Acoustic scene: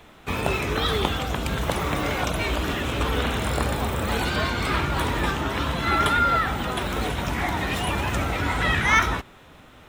park